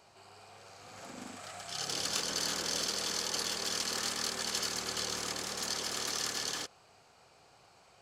Sander machine motor
This sound was recorded in Laspuña (Huesca). It was recorded with a Zoom H2 recorder. The sound consists on a sander machine being turned on, then we hear the motor and finally the machine is turned off.